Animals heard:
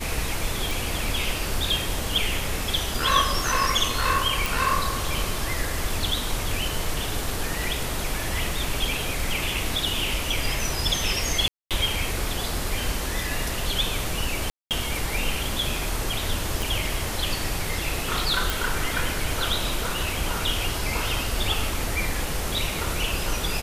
American Robin, Common Raven, Hermit Warbler